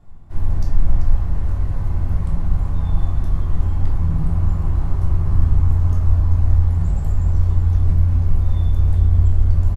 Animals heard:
Black-capped Chickadee